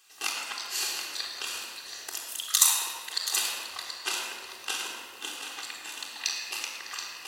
A person chewing some potato chips. Una persona masticando papitas o botana de papas fritas.